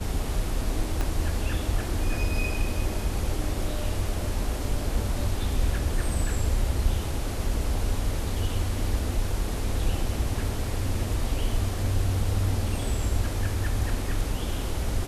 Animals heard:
American Robin, Blue Jay